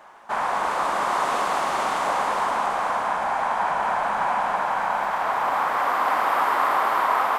nice wind seamless loop
I have started working on 464108 "Soaring Clouds" by bruce965 who, I think, also deserves credit (note that 464108 was originally from 205966 by kangaroovindaloo).
I've created this by applying automation using "Slate Digital - Fresh Air" and "MIA - Thin". I've also added some reverb and some movement action in stereo space.
For "derivatives" (in which we've used other people's sounds) find the links to check the original author's license.
blow, breeze, zephyr, weather, gust